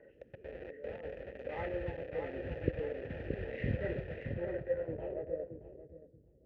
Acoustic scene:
park